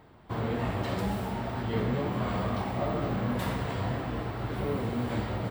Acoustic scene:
cafe